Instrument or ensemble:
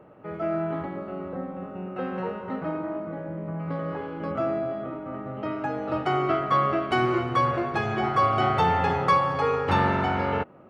solo piano